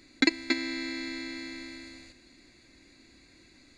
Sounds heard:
keyboard (musical), musical instrument, music